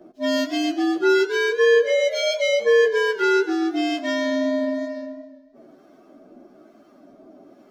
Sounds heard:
wind instrument and woodwind instrument, musical instrument, music